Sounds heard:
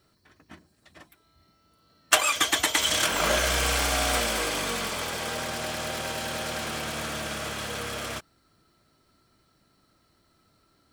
engine starting, engine